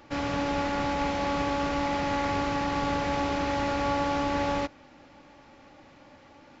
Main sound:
fan